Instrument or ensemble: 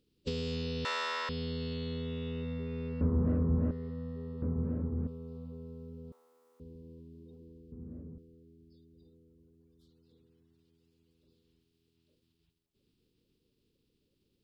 harpsichord